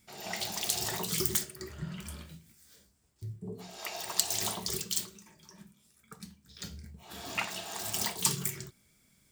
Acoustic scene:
restroom